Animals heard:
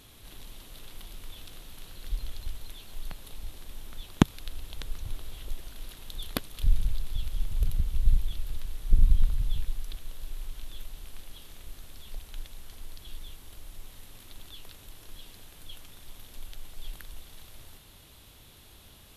Hawaii Amakihi